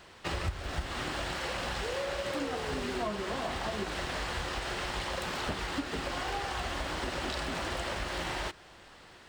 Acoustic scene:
park